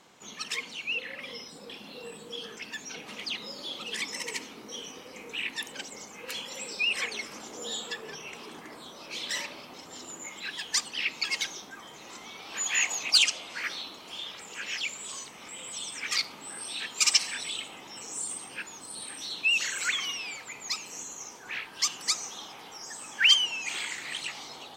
These birds were recorded on the morning (around 7.00am) of 24th September 2017 in the middle of a housing estate. They were on or flying between the houses. I think there is also a woodpigeon in the background at one point.
The recording was made using a Sennheiser ME66/K6 attached to an Olympus LS-14 and some basic editing was done with Audacity. There is some road noise, which has been reduced using Ocenaudio.
birds, starlings, starling, field-recording